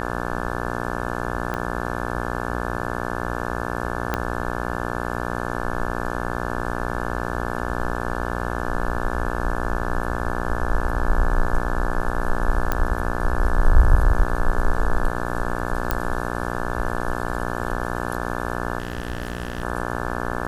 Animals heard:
Yellow-bellied Sapsucker